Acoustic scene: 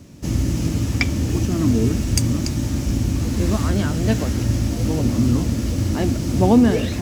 crowded indoor